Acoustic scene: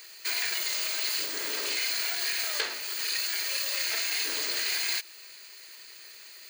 kitchen